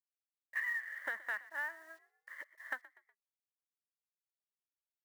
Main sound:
laughter